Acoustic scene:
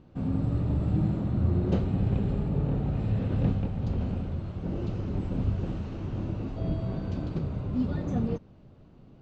bus